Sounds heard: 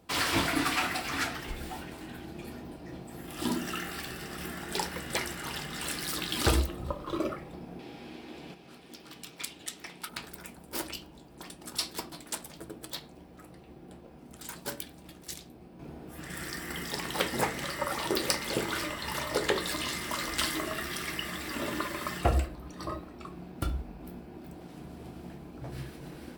running water, toilet flushing